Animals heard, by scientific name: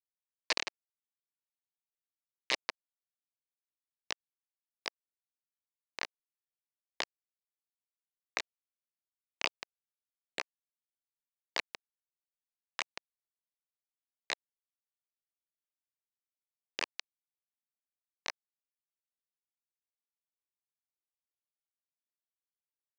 Phaneroptera nana